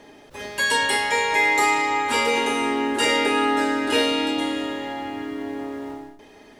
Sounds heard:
harp, musical instrument, music